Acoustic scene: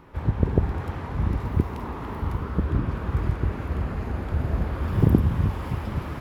street